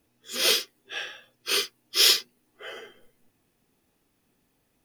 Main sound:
sniff